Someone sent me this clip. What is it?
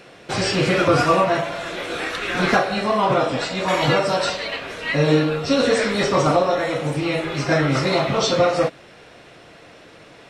before final fifa match in the beer garden100710
11.07.2010: between 20.30 -23.30. in the beer garden (outside bar) on the Polwiejska street in the center of Poznan in Poland. the transmission of the final Fifa match between Holland and Spain.